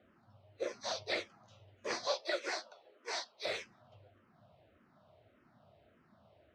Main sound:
sniff